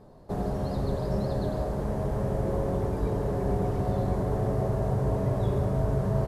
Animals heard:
Common Yellowthroat